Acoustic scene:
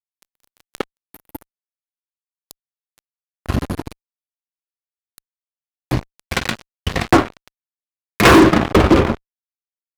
kitchen